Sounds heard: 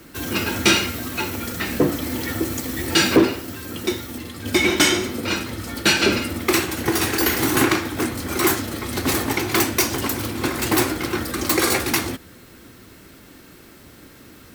cutlery dishes, phone ringing, running water